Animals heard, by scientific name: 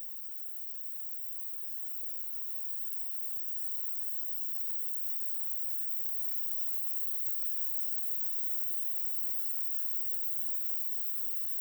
Phaneroptera nana